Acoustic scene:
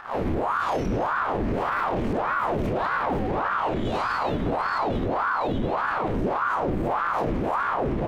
subway station